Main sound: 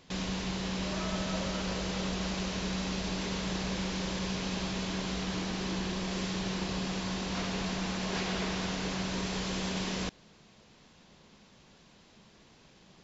pump